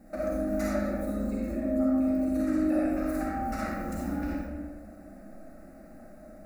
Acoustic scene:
restaurant